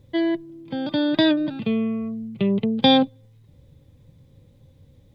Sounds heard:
electric guitar, guitar, plucked string instrument, musical instrument, music